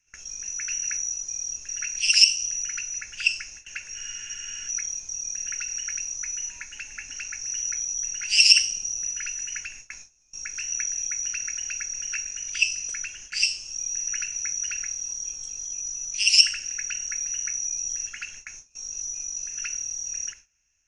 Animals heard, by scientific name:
Dendropsophus minutus, Leptodactylus podicipinus